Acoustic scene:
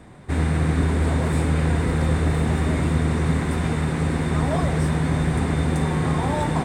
subway